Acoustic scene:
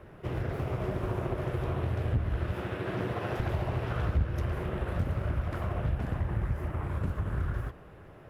residential area